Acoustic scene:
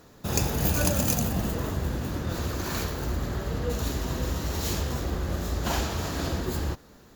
residential area